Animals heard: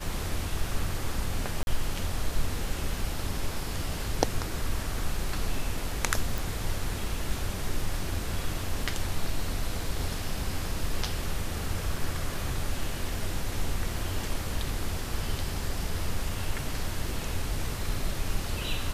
Red-eyed Vireo